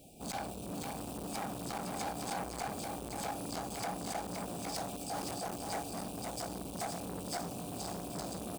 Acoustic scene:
kitchen